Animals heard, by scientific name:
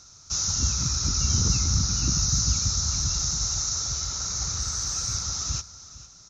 Magicicada cassini